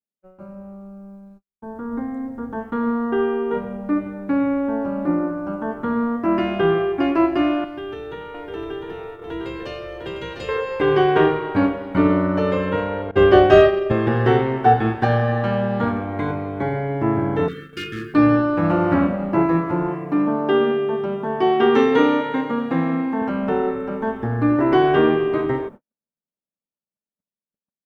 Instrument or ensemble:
solo piano